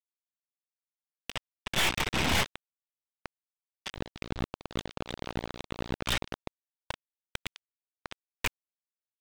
Medical stuff in packaging. It is going out.
Recorded with Zoom H2. Edited with Audacity.
cardboard, foil, foley, packaging, unpacking